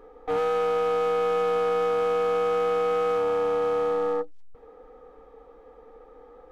Tenor Sax Multiphonic g4
The format is ready to use in sampletank but obviously can be imported to other samplers. The collection includes multiple articulations for a realistic performance.
jazz, sampled-instruments, sax, saxophone, tenor-sax, vst, woodwind